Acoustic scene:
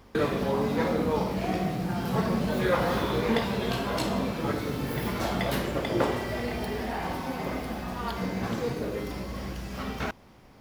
crowded indoor